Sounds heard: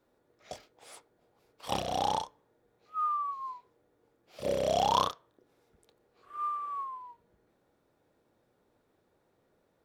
breathing, respiratory sounds